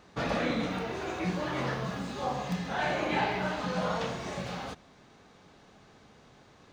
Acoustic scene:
cafe